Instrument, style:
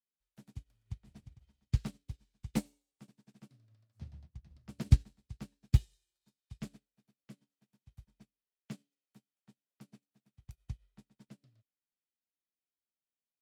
drum kit, jazz